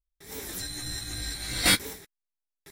A synthesized, digital oneshot - whirring into a hit.